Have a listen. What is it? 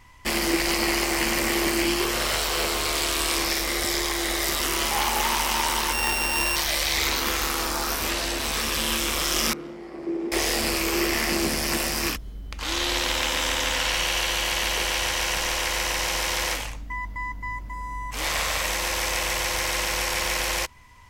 electric toothbrush
electric, toothbrush, motor